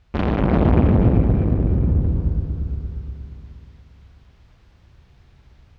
Metal thunder impact 2(5lrs,mltprcssg)
The sound of a cinematic fat hit with a metal top. The sound consists of a set of recordings of hits against a metal oil heater, two synthesized hits, and several metal hits that I got from recordings of the clicking of a folding sofa mechanism. All layers have been pitch-changed. In layers with a metal top, the acoustics of a large hangar are added by a convolution reverb. There is also a lot of EQ, compression, exciter, limiting. Enjoy it. If it does not bother you, share links to your work where this sound was used.
cinematic, film, swish-hit, drum, filmscore, swoosh, whoosh, boomer, trailer, metal, kick, boom, sound, low, motion, fx, riser, bass, hit, sfx, stinger, transition, movie, effect, score, impact